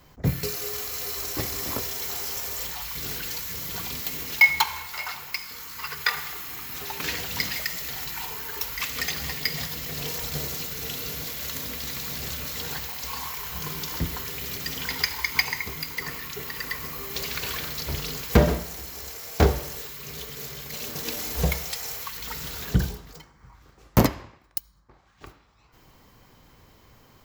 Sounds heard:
cutlery dishes, running water